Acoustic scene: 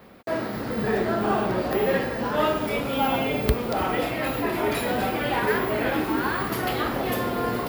cafe